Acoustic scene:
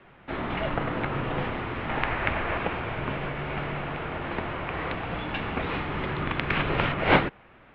elevator